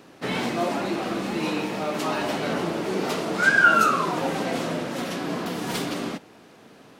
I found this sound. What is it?
Public Place Children Indoors
public open space with children playing
interior, children, inside, laugh, chat, scream, talking, people